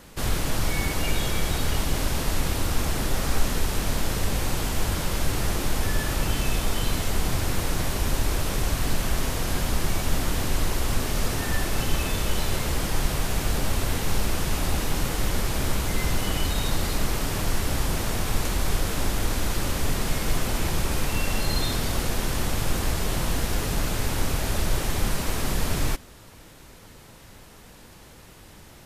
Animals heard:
Hermit Thrush